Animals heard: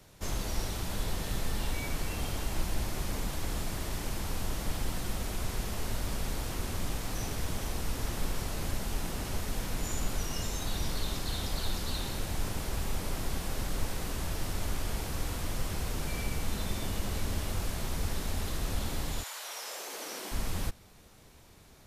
Brown Creeper, Hermit Thrush, Ovenbird